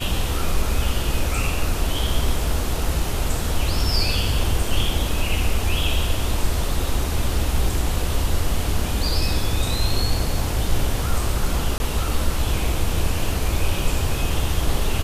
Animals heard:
Eastern Wood pewee, Red-eyed Vireo, Scarlet Tanager